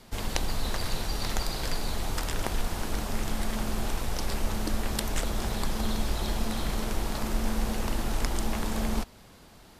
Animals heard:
Ovenbird